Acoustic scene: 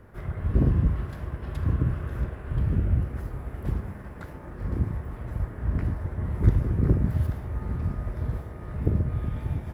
residential area